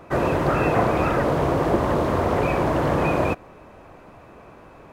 udale-bay
Recording of upcoming tide at Udale Bay with its wonderful birds. You can hear many wading birds, ducks, lapwing amongst others. Recorded using Zoom H1 V2 and edited in Audacity.